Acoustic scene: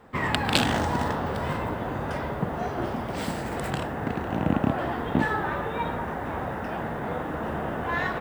residential area